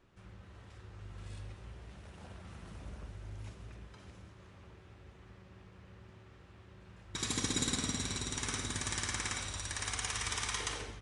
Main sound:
jackhammer